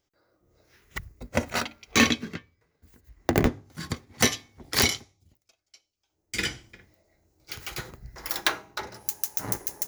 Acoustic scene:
kitchen